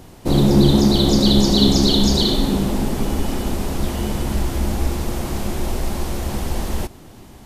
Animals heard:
Ovenbird, Red-breasted Nuthatch